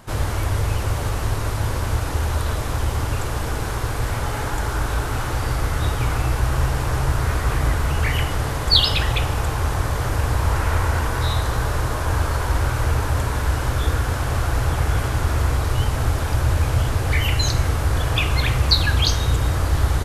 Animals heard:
Gray Catbird